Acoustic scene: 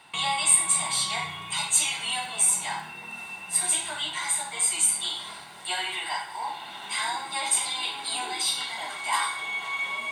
subway